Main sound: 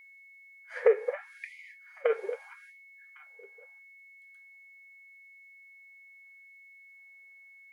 laughter